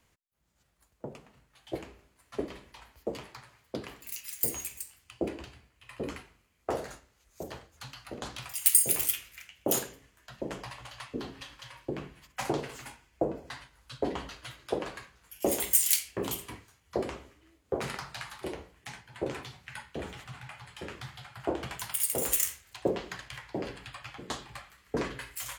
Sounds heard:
footsteps, keyboard typing, keychain